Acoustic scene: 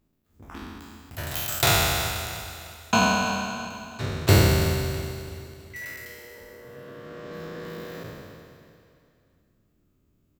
kitchen